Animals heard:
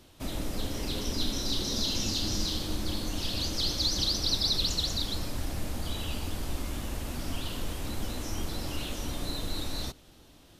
Black-throated Blue Warbler, Chestnut-sided Warbler, Northern Parula, Ovenbird, Red-eyed Vireo